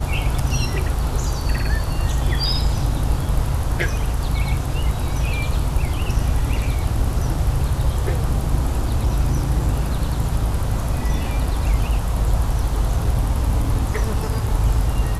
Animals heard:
American Goldfinch, American Robin, Eastern Kingbird, Gray Catbird, Wood Thrush